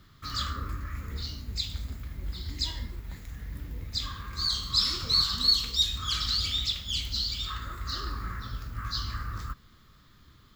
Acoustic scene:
park